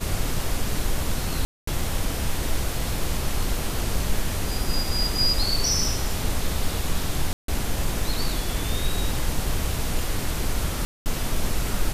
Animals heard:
Black-throated Green Warbler, Eastern Wood pewee